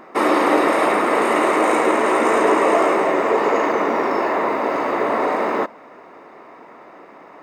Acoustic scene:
street